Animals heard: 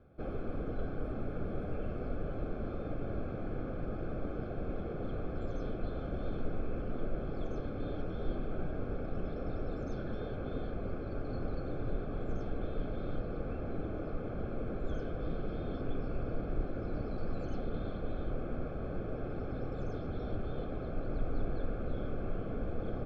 Green-tailed Towhee, MacGillivray's Warbler, Mountain Chickadee, Mountain Quail, Yellow-rumped Warbler